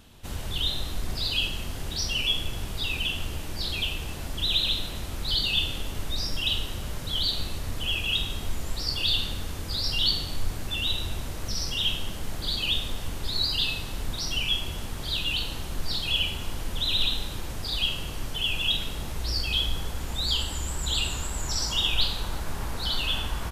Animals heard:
Black-and-white Warbler, Red-eyed Vireo